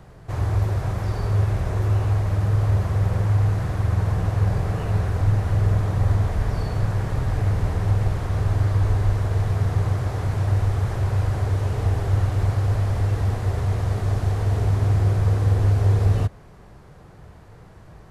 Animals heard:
Red-winged Blackbird, unidentified bird